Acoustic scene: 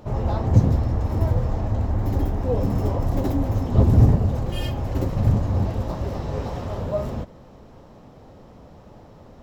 bus